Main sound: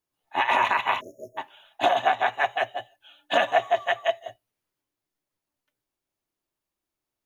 throat clearing